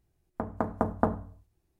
Knocking Door
Knock on the door. Who's there?